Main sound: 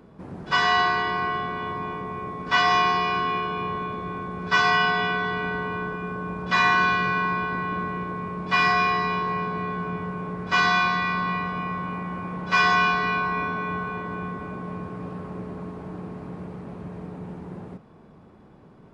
bell